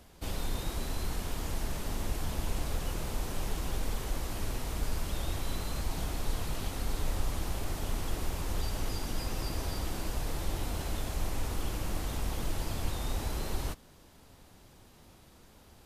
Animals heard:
Eastern Wood pewee, Yellow-rumped Warbler